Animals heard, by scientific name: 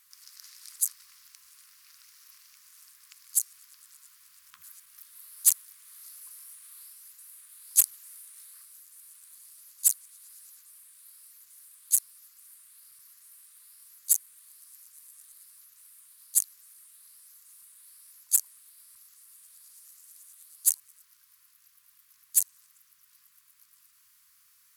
Psorodonotus macedonicus